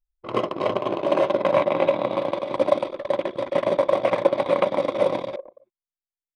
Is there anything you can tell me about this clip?
turn on the coffee maker
coffee, cafetera, maker